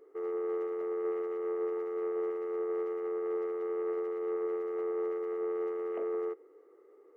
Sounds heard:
telephone, alarm